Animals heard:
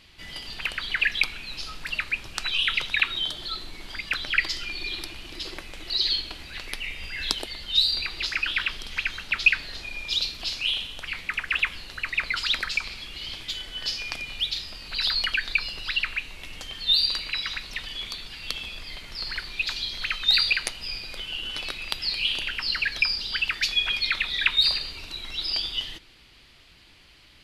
Apapane, Hawaii Akepa, Iiwi, Omao, Red-billed Leiothrix